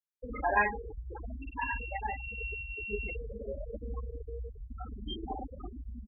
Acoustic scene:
restaurant